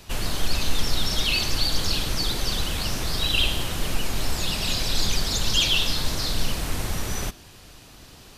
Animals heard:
Black-and-white Warbler, Black-throated Green Warbler, Chestnut-sided Warbler, Indigo Bunting, Ovenbird, Red-eyed Vireo